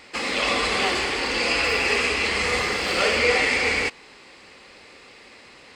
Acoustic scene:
subway station